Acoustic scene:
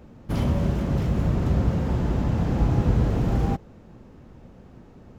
subway